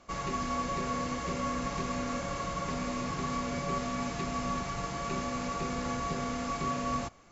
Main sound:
slide rail